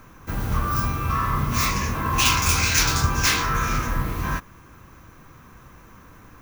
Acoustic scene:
elevator